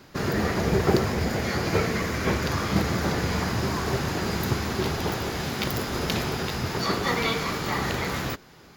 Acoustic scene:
subway station